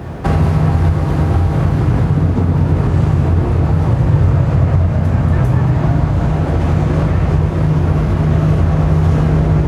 111011 - Venedig - Hafenatmosphaere 2
field recording from the 5th floor of the Hilton Venice hotel in direction of Venice central